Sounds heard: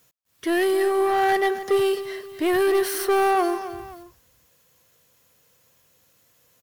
female singing, human voice, singing